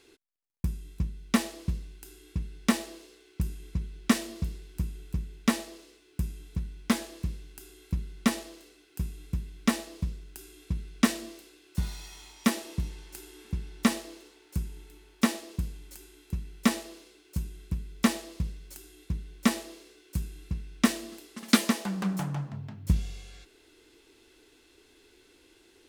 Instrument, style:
drum kit, rock